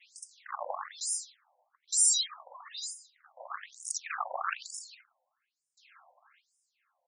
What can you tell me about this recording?
Water hose and faucet
Miked at 6-12" distance.
Sounds of water gurgling inside wrapped outdoor garden hose as was being unrolled from its winch [mic aimed at nozzle and at leakage point along hose (separately)].
squeal, metallic, garden, Hose